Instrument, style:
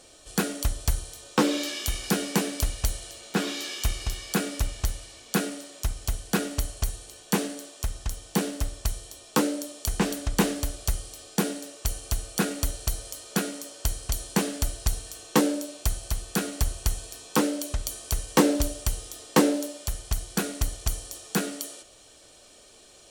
drum kit, rock